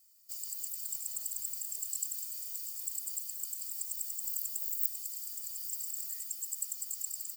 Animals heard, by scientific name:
Decticus albifrons